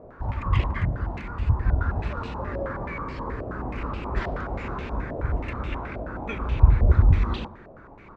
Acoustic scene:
park